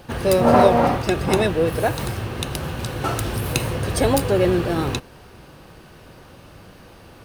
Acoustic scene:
restaurant